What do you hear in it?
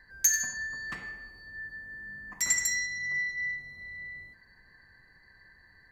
Small bells used by music teacher Flora Terensi, at Ausiàs March school in Barcelona. The Bells are tuned to the seven notes scale do re mi fa sol la si.